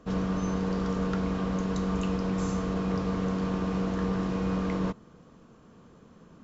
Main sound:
pump